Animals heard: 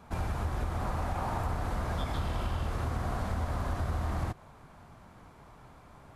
Red-winged Blackbird